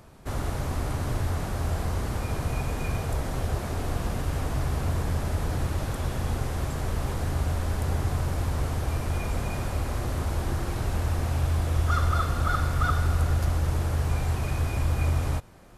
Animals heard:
American Crow, Tufted Titmouse